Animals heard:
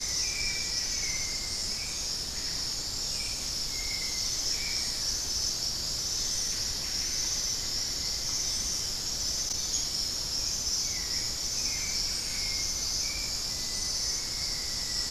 Black-faced Antthrush, Buff-breasted Wren, Hauxwell's Thrush, unidentified bird